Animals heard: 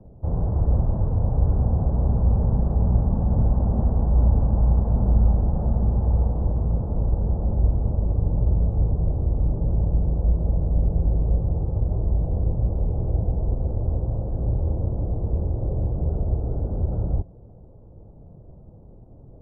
Black-capped Chickadee